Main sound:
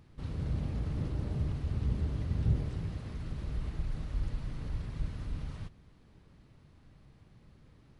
thunder